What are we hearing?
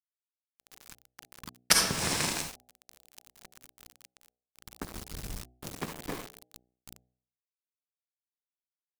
Striking a match. Recorded on MD with dynamic Microphone. Little Roomverb.